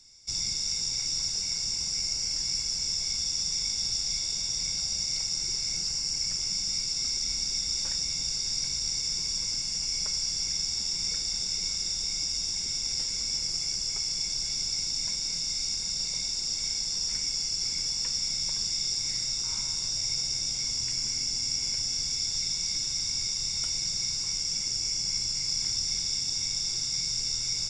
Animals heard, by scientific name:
Boana albopunctata